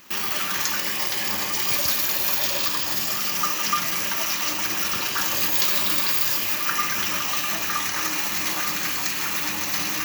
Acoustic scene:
restroom